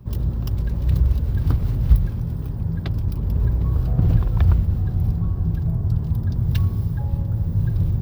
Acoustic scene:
car